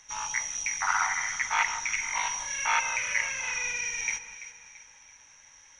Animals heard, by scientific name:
Phyllomedusa sauvagii, Physalaemus albonotatus, Pithecopus azureus, Scinax fuscovarius